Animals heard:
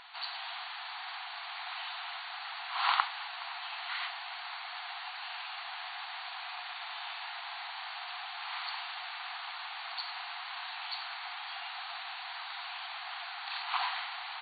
Least Flycatcher